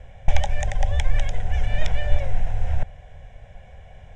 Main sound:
mosquito